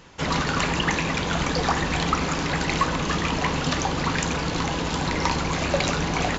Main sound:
pump